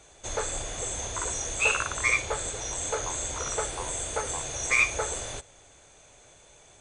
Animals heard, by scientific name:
Boana albomarginata, Boana faber, Phyllomedusa distincta